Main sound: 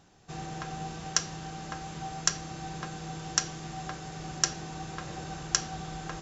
valve